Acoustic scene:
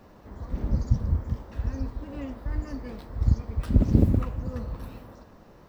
residential area